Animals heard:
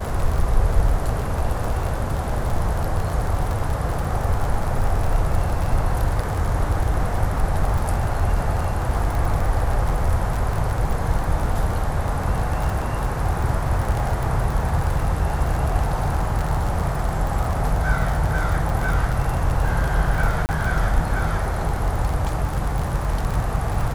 American Crow